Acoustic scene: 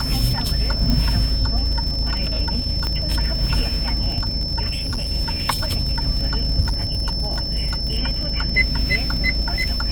car